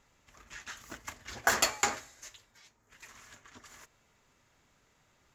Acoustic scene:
kitchen